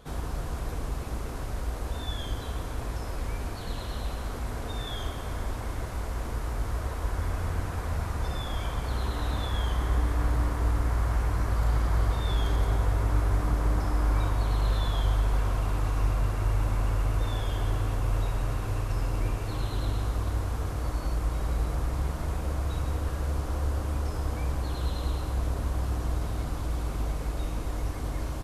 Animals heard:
Blue Jay, Eastern Towhee